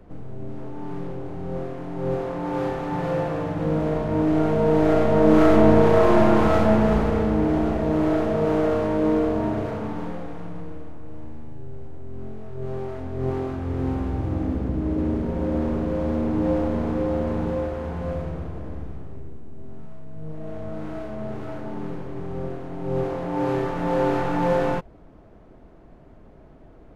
A kind of calling as the voice returns realizing it is ones own.